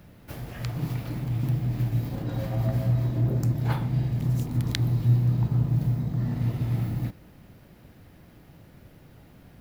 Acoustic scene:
elevator